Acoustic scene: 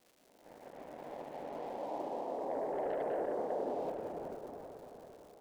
street